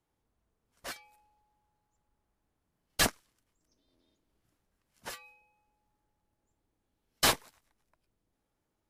I made this recording by using a metal shovel and ramming it into the icy snow. The snow has been around for a couple months now and has been rained on and turned to tiny ice crystals. It sounds like it could be sand, grainy dirt or rock dust.